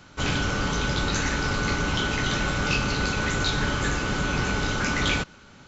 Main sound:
pump